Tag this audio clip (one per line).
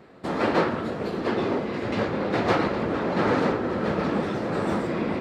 Doors
field-recording
interior
journey
London
London-Underground
Subway
train
Travel
tube
tunnel
Underground